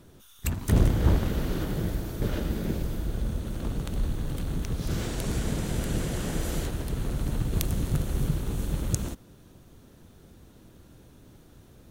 A flamethrower is used three times.
flame-thrower, flame, AudioDramaHub, burn, flames, fire, flamethrower, burning